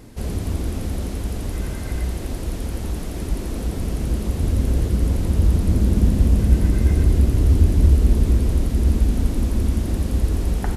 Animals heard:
White-breasted Nuthatch